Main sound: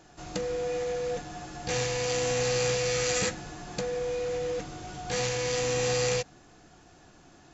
slide rail